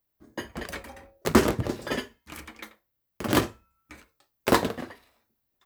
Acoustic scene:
kitchen